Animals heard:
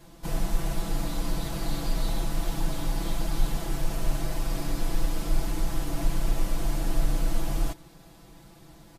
Dark-eyed Junco, Ovenbird